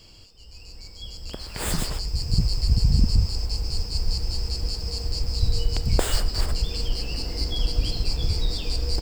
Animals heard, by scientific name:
Cicada orni